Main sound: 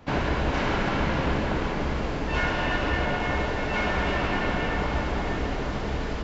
fan